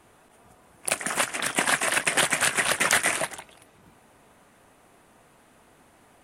Liquid bottle shaking short
Liquid shaking sound
water, Liquid